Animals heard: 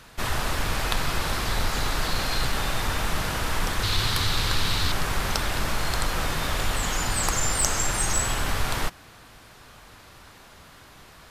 Black-capped Chickadee, Blackburnian Warbler, Ovenbird